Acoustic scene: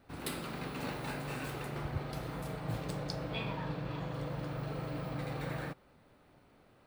elevator